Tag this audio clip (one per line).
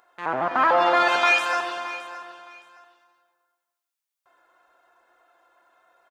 effect
game
jingle
space